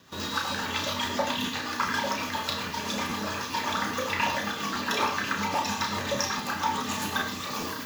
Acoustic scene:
restroom